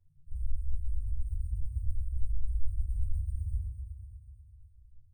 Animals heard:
Gray Catbird